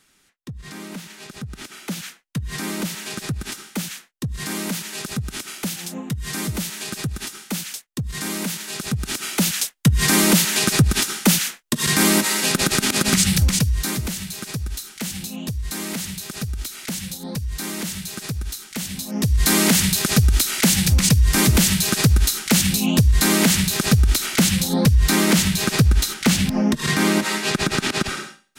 !SO HERE THEY ARE!
There is no theme set for genre's, just 1 minute or so for each loop, for you to do what ya like with :)
Thanks for all the emails from people using my loops. It honestly makes me the happiest guy to know people are using my sound for some cool vids. N1! :D
x=X